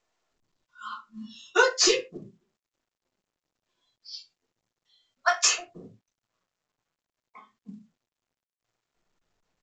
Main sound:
sneeze